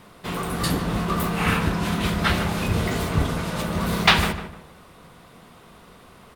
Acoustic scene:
restroom